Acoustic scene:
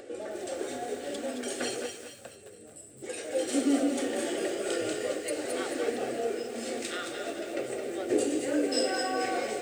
restaurant